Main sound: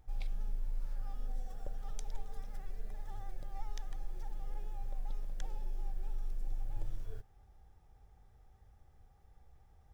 mosquito